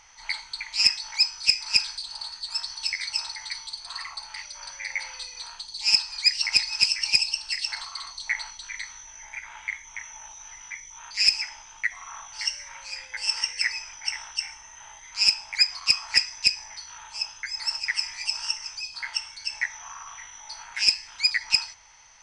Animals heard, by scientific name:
Dendropsophus minutus, Dendropsophus nanus, Phyllomedusa sauvagii, Physalaemus albonotatus, Pithecopus azureus, Scinax fuscovarius